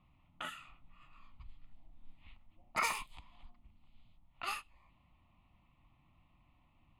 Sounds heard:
human voice